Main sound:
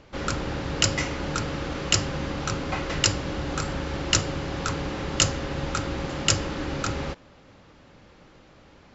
valve